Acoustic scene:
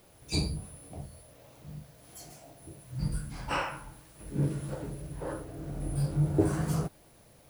elevator